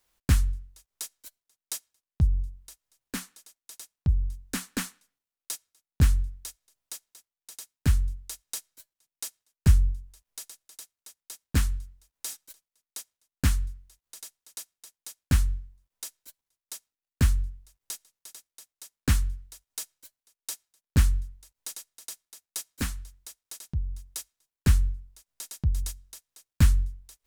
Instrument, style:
drum kit, reggae